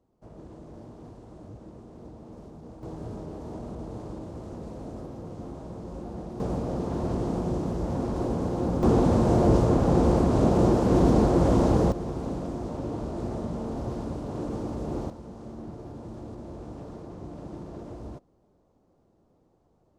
black hole shower drain
Short music track made with a Teenage Engineering OP-1 on May 2018.
Consists of many many layers of a shower sound recorded with a Zoom H4n Pro, sent through an arpeggiator to create a choir-like effect. Some additional mastering (mostly spatialization and compression) was additionally done on Ableton Live.
shower, h4n-zoom, music, teenage-engineering, ambient, song, noise, op-1, stereo